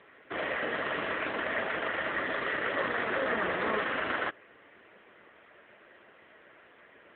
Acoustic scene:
residential area